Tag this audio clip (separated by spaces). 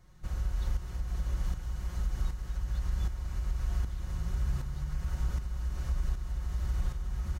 binaural electricity field-recording power-lines